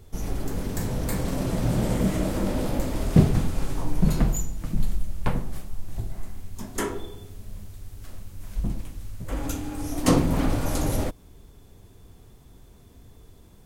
Big elevator going down
Door opens. Walking in. Pushing button, The elevator door closes, machine sounds are heard and goes down one level. Door opens again.